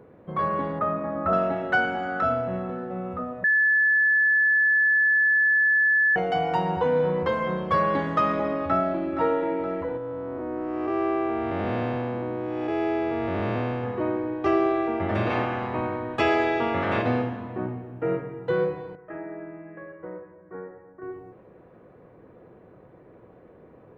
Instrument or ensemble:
solo piano